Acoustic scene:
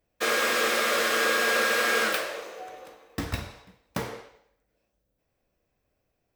restroom